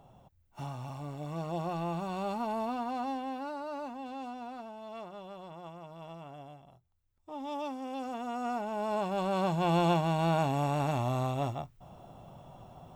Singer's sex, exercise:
male, scales